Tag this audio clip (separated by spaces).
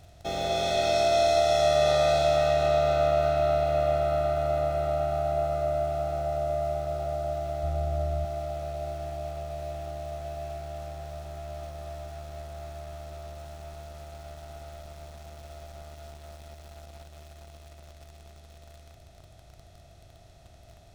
ambiance ambient atmosphere bowed-cymbal overtones soundscape